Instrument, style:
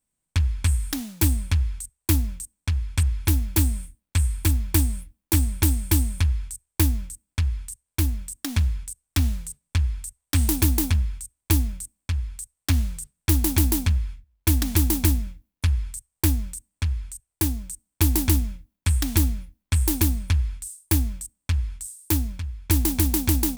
drum kit, rock